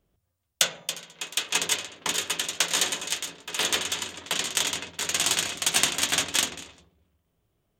throwing pebbles onto metal12
Contact mic on a large metal storage box. Dropping handfuls of pebbles onto the box.
clack, clacking, contact-mic, gravel, impact, metal, metallic, pebble, pebbles, percussion, percussive, piezo, rocks, rubble, stone, stones, tap, tapping